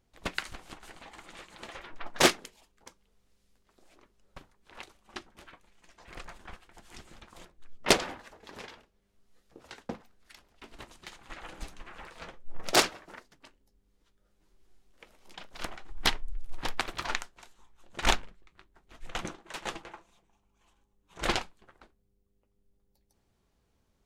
Paper thrown around in the air
This sound I recorded by physically throwing paper up in the air , but right in front of the microphone. I threw the paper seven or eight times. I added an EQ in order to create a sharper sound with paper being thrown. The sharp sound aids in the sound of the paper rubbing together as they fall down
sheets, paper-Throwing, Ruffling, paper-Paper